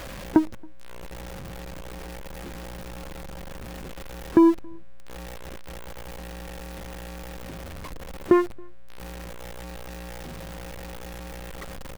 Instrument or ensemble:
electric guitar